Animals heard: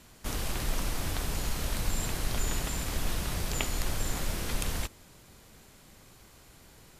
Brown Creeper